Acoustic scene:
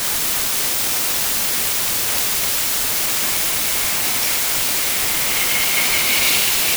residential area